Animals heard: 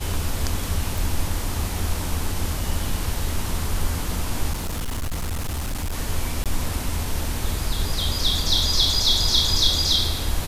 Ovenbird